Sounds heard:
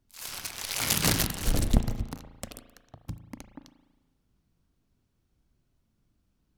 crackle